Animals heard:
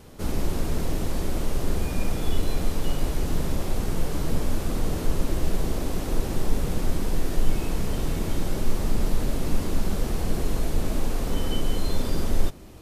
Black-throated Green Warbler, Hermit Thrush